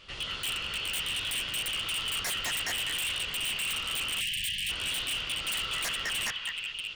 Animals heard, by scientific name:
Boana bischoffi, Elachistocleis bicolor, Scinax perereca, Sphaenorhynchus surdus